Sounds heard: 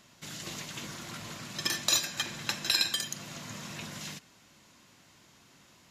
cutlery dishes, microwave, running water